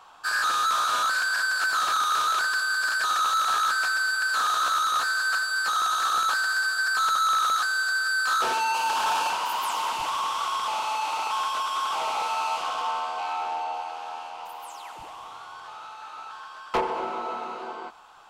hi-passed bass, with lot of distorsionit "scream like a bastard"if i well remember was modulated by a square lfothis long version have a strange filtered tail- WARNING! this sound is very loud! -I needed aggressive sounds, so I have experienced various types of distortion on sounds like basses, fx and drones.Just distorsions and screaming feedbacks, filter and reverbs in some cases.
terror, soundtrack, heavy, noir, electro, distorsion, punch, horror, bass, warning, feedback, scream, annoying, hard, experiment, bad, dark, film, score, scary, illbient